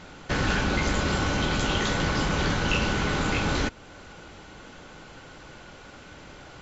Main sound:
pump